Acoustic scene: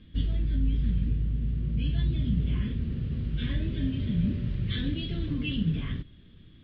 bus